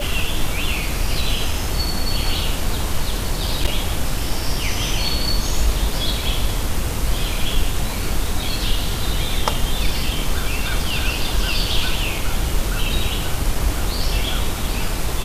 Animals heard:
American Crow, Black-throated Green Warbler, Eastern Wood pewee, Red-eyed Vireo, Scarlet Tanager, Veery